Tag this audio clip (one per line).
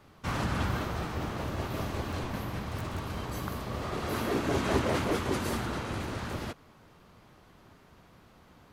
Fast
Freight
Pass
Red
Train